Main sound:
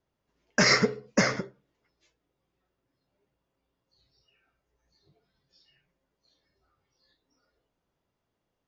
cough